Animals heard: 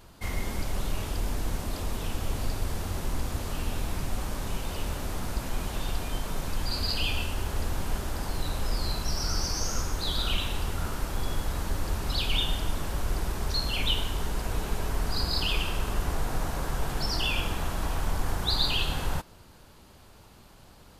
Black-throated Blue Warbler, Hermit Thrush, Pileated Woodpecker, Red-eyed Vireo